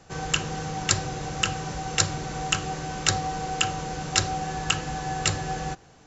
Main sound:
valve